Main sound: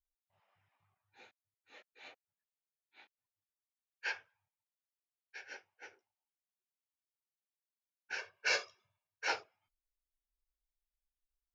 sniff